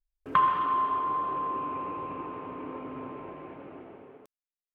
glockenspiel C 1 ambience
I couldn't find any real and free glockenspiel sounds,so I recorded my own on my Sonor G30 glockenspiel with my cell phone...then I manipulated the samples with Cubase.I hope you like them and do whatever you want with them!